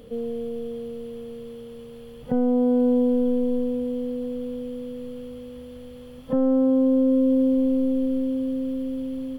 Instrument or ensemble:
electric guitar